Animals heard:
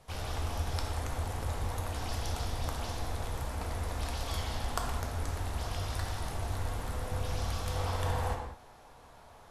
Pileated Woodpecker, Wood Thrush, Yellow-bellied Sapsucker